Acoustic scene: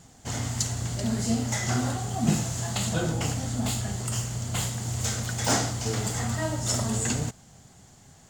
restaurant